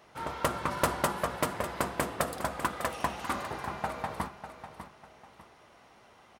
SonicSnap JPPT6 Wall
Sounds recorded at Colégio João Paulo II school, Braga, Portugal.